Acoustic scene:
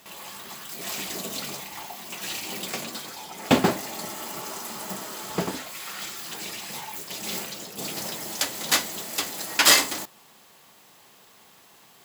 kitchen